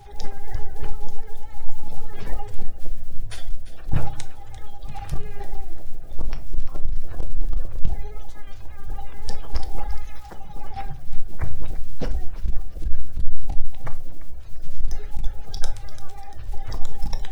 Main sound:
mosquito